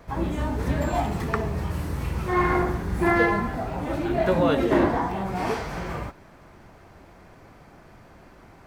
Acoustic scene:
restaurant